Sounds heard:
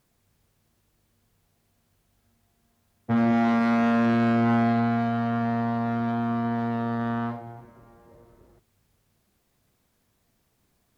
boat and water vehicle, vehicle